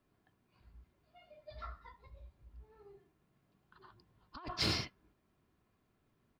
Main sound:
sneeze